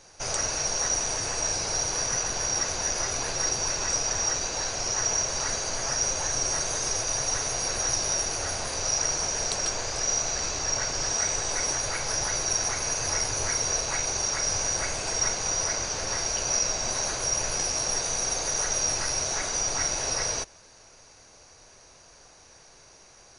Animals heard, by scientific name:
Leptodactylus notoaktites